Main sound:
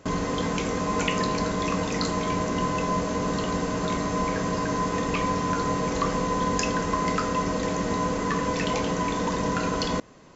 pump